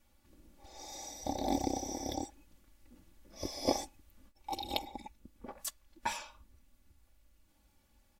Slurp Sup Sip
Me and my friend sipping and "ah"ing.
Recorded with Zoom H2. Edited with Audacity.
humidify, dink, sip, water, tea, drinking, wine, liquid, sipping, juice